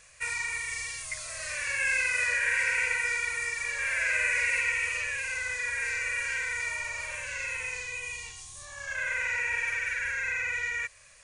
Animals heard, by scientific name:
Phyllomedusa sauvagii, Physalaemus albonotatus, Pithecopus azureus